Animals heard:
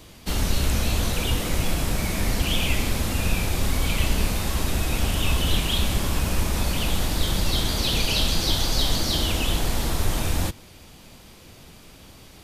Chestnut-sided Warbler, Ovenbird, Red-eyed Vireo, Rose-breasted Grosbeak